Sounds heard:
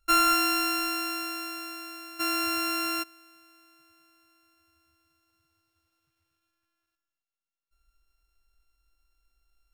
keyboard (musical), musical instrument, music